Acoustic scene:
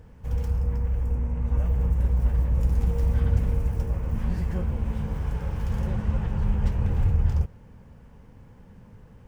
bus